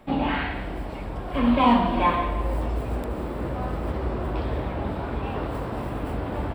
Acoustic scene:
subway station